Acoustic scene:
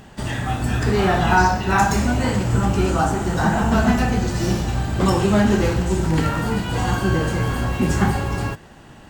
restaurant